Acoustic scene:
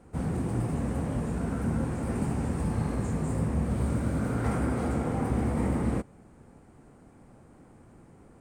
subway station